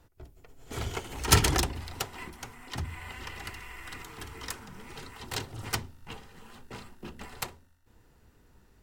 Sound of a videocassette loaded in a videorecorder.
Recorded with the Fostex FR2-LE and the Rode NTG-3.